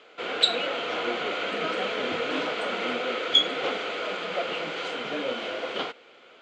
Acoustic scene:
subway